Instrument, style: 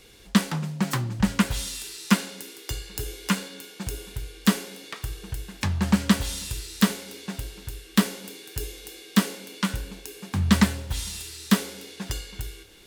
drum kit, neworleans